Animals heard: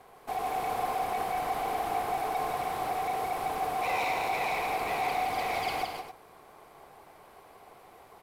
American Crow, Ovenbird